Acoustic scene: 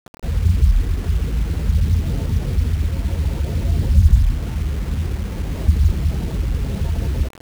car